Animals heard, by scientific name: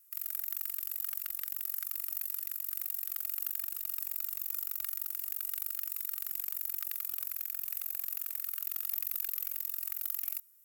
Polysarcus denticauda